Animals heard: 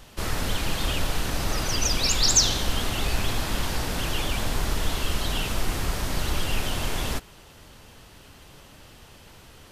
Chestnut-sided Warbler, Red-eyed Vireo